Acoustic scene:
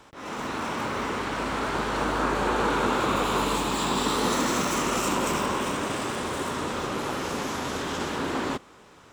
street